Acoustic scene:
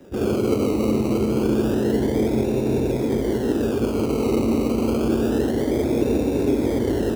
street